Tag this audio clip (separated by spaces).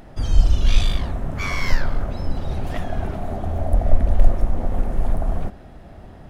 water city river